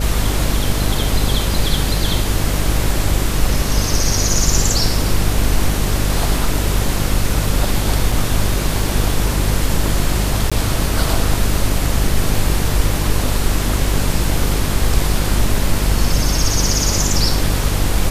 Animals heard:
Northern Parula, Ovenbird